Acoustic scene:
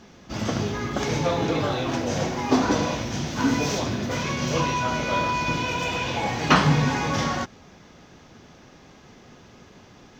crowded indoor